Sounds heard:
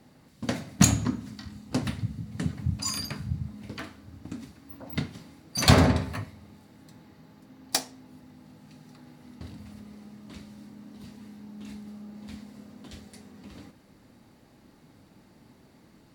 door open close, footsteps, light switch